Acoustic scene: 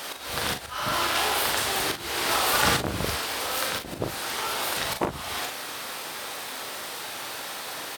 subway station